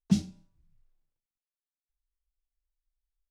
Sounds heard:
snare drum, drum, percussion, musical instrument, music